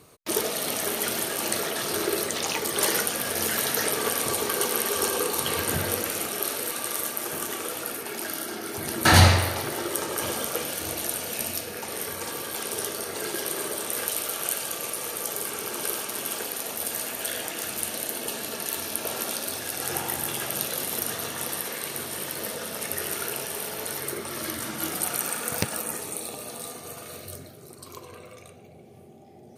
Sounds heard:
door open close, running water